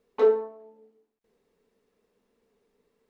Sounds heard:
bowed string instrument, musical instrument, music